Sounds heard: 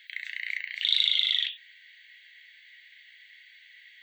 chirp and tweet, bird vocalization and bird call and bird song, bird, wild animals, animal